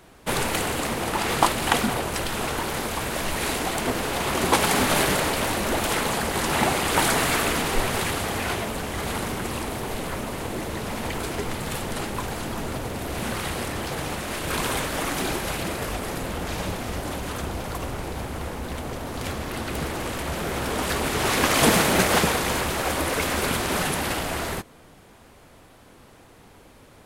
Mar sobre las piedras escollera
Olas de mar pasando por entre las piedras, tomado con el micrófono desde arriba.
Sea waves passing through the stones, recorded from above.